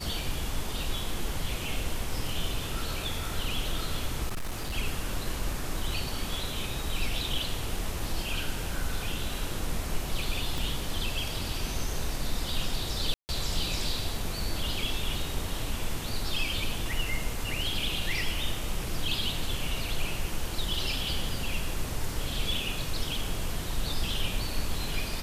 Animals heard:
American Crow, Black-throated Blue Warbler, Eastern Phoebe, Eastern Wood pewee, Ovenbird, Red-eyed Vireo, Rose-breasted Grosbeak